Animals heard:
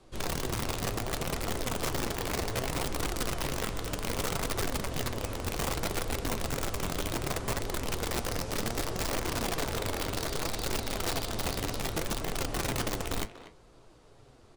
Nashville Warbler, Ovenbird, Red-eyed Vireo, Scarlet Tanager